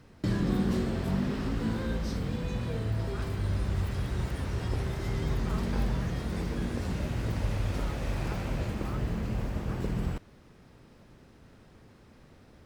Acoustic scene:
street